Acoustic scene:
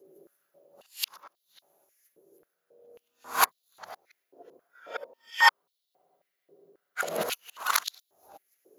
kitchen